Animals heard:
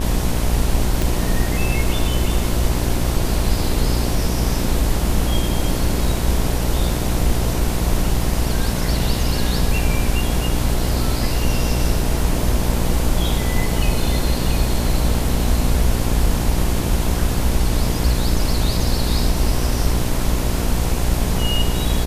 Common Yellowthroat, Hermit Thrush, Northern Parula, Red-winged Blackbird